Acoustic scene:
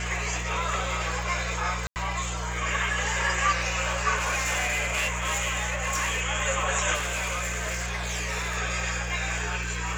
crowded indoor